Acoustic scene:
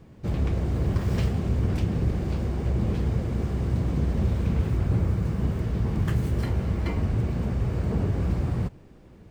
subway